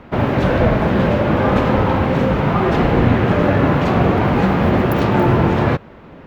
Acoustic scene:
crowded indoor